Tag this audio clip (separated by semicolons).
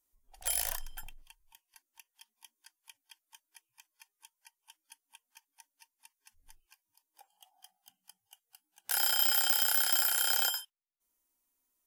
kitchen; OWI; timer